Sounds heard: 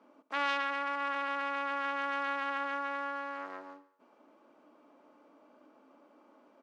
trumpet, brass instrument, musical instrument, music